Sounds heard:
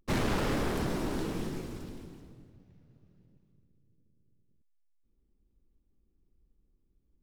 explosion